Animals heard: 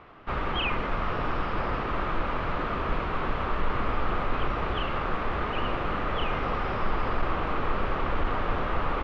American Robin, Orange-crowned Warbler, Pacific-slope Flycatcher